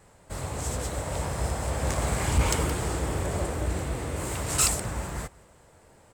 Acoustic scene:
residential area